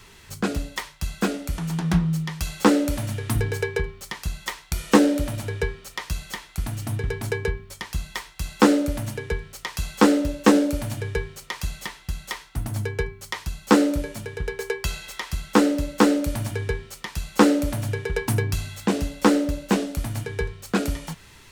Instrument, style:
drum kit, latin